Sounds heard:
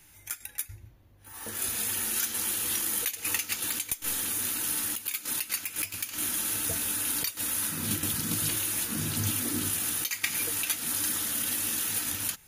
cutlery dishes, running water